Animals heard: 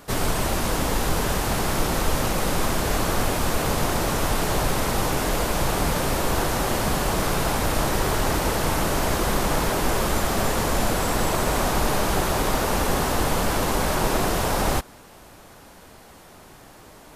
Golden-crowned Kinglet